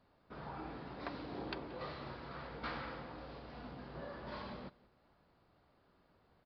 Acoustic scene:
restaurant